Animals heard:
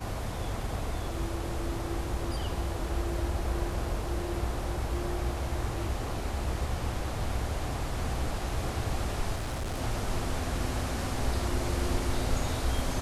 Northern Flicker, Song Sparrow